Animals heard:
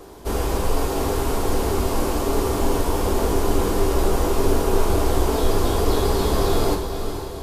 Ovenbird